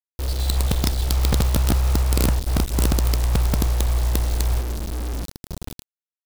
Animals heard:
American Crow, Hermit Thrush